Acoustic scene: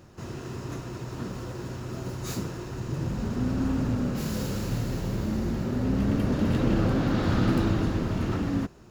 bus